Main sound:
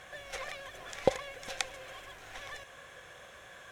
mosquito